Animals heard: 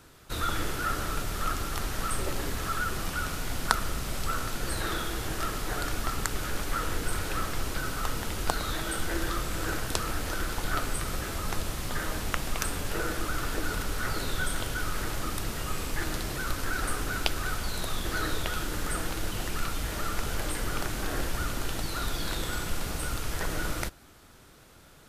American Crow, Red-winged Blackbird